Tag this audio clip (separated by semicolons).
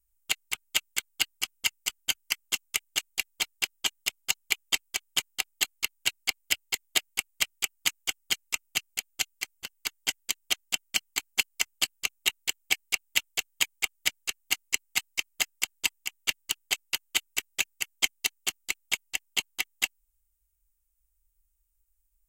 game; timer; tock; ticks; time; tick; paste; ticking; movie; tick-tock